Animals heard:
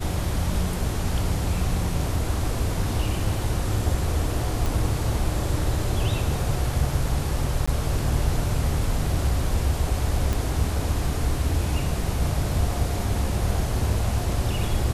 Red-eyed Vireo